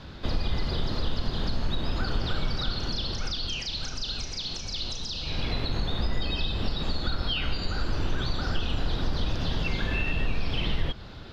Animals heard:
American Crow, Ovenbird, Red-eyed Vireo, Rose-breasted Grosbeak, Winter Wren, Wood Thrush